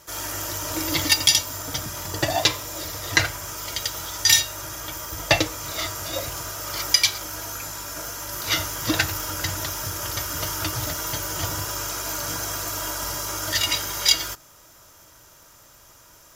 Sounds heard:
cutlery dishes, running water